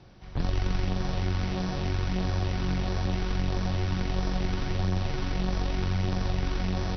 LOW DRONE 002
One of a series I recorded for use in videao soundtacks.